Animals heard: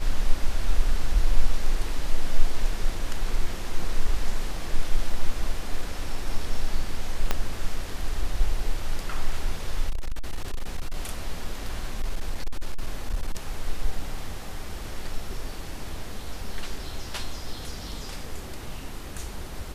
Black-capped Chickadee, Black-throated Green Warbler, Ovenbird